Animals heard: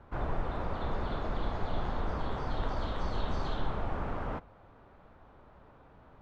Ovenbird